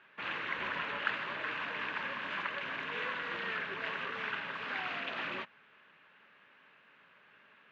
Water fountain at Jardim Augusto Gil, garden by Miradouro Sophia de Mello Breyner, Graça, Lisboa/Lisbon. People talking nearby